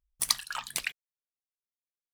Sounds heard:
splash and splatter, liquid